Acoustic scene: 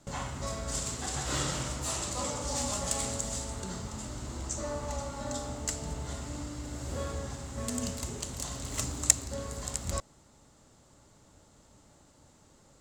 restaurant